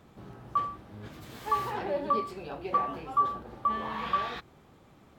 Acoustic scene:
cafe